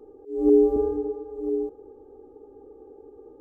semiq fx 3
freaky, abstract, lo-fi, delay, effect, electronic, electric, sounddesign, sci-fi, sound, sound-design, weird, fx